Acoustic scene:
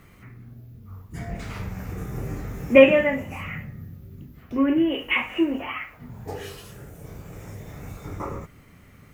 elevator